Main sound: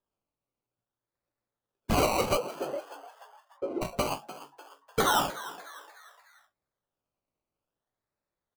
cough